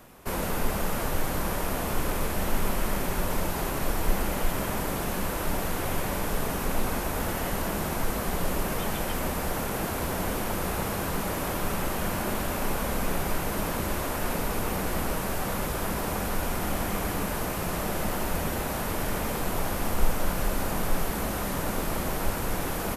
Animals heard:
Clark's Nutcracker